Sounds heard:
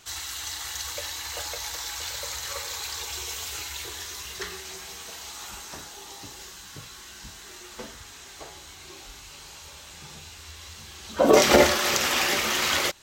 footsteps, running water, toilet flushing